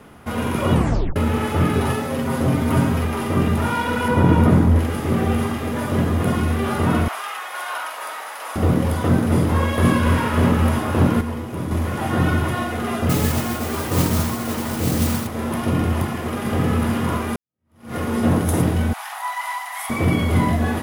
I recorded an wedding processing band party sound in my mobile in kolkata.